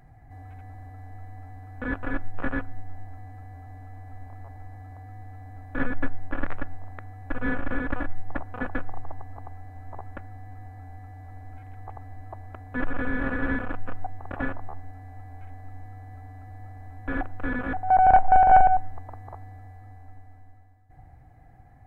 Console of spacecraft with whirring and bleeps. Made on an Alesis Micron.